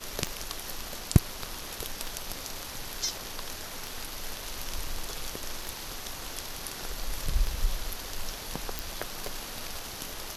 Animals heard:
Hawaii Amakihi